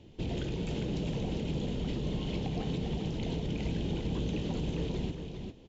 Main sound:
pump